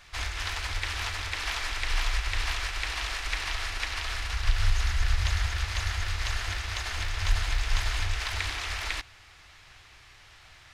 FP Rainstorm
Artificial rain storm created with metal sheet and pine needles rattled against a fiberglass door.